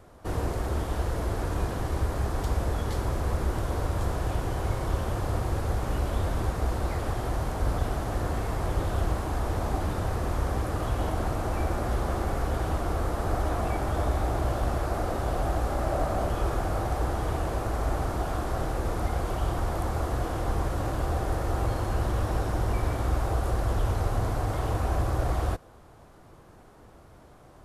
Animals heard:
unidentified bird